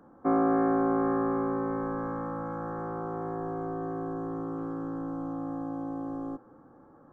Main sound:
piano